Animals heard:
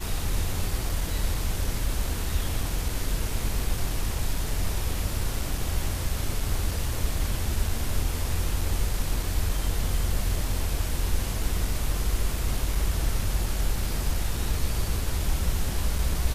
Blue Jay, Eastern Wood pewee